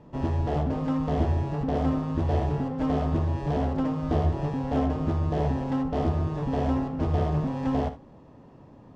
sax realtime edited with max/msp
sax-riff, loop, sax, quarrelling, ducks, edited, dark